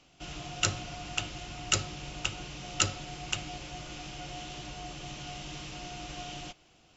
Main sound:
valve